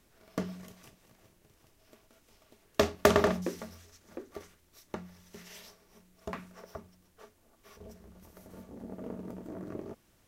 Rolling Cylinder In Large Plastic Pipe v2
Bant, Pipe, Plastic, Roll, Rolling